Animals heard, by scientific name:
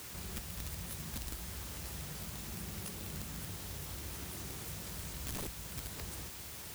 Pholidoptera griseoaptera